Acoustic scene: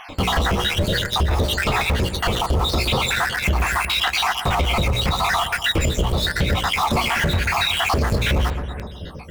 subway station